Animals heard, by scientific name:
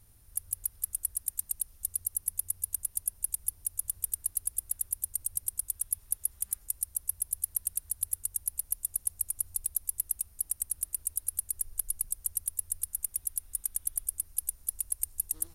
Decticus albifrons